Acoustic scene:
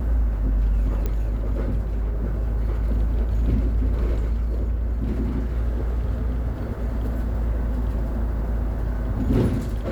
bus